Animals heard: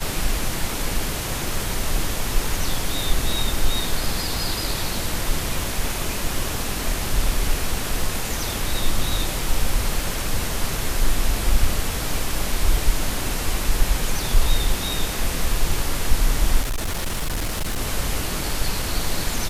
Mountain Chickadee, Yellow-rumped Warbler